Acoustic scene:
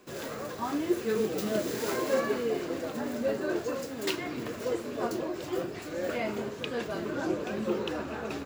park